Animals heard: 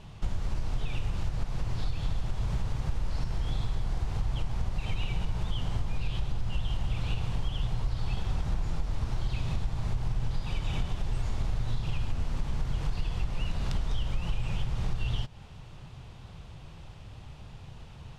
Red-eyed Vireo, Scarlet Tanager